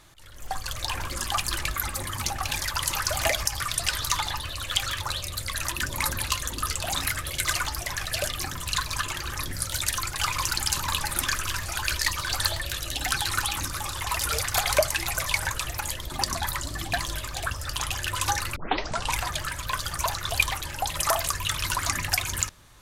Water in drain
Water flows in a drain, Version 2 - recorded with Olympus LS-11
drain, water